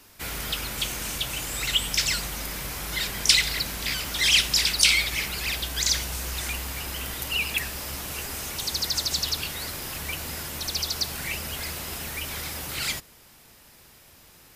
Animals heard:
Mariqua Sunbird, White-browed Sparrow-Weaver